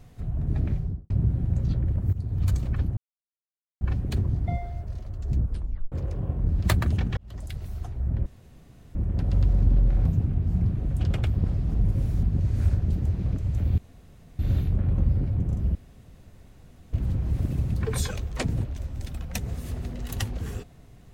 Hyundai I40 1.7 CRDI Fahrt
This is a highway drive with my Hyundai I40 1.7 CRDI getting off the highway stopping at a gass station, getting out of the vehicle and back in. Have fun with it!